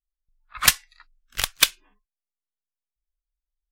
Gun reload
A sound from a softgun